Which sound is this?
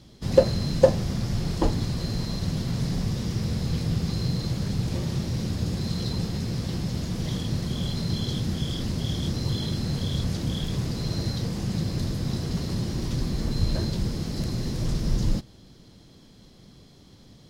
Rain, crickets & windchime during a spring storm in Kansas